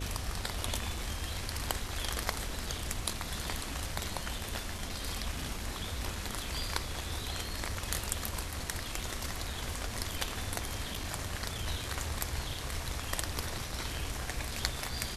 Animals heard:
Black-capped Chickadee, Eastern Wood-Pewee, Red-eyed Vireo